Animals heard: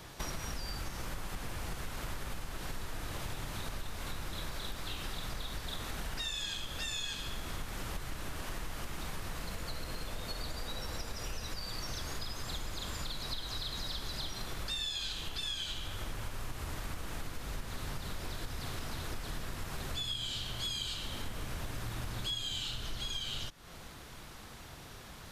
Blue Jay, Ovenbird, Winter Wren